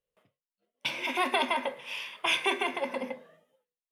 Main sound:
laughter